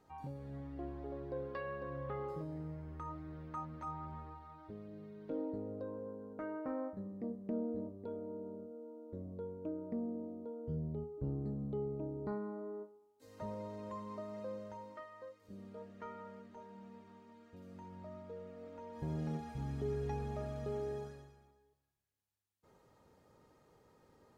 Sweet vibraphone melody over chorus and a little bass. All mixed through Audacity. Romantic reflection or interlude.
Sweet, Cinema, Transition, Interlude, Funky, Film, Loop, atmosphere, Romantic, Ambiance, Vibe